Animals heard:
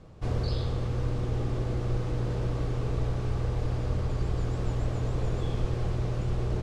Black-and-white Warbler, Blue Jay, Yellow-bellied Flycatcher